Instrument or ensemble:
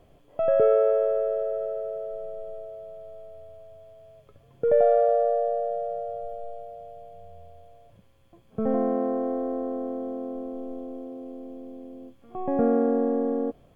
electric guitar